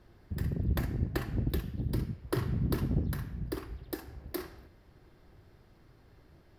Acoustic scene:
residential area